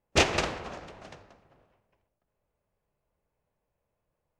metallic crash
The sound of a collision with a metallic surface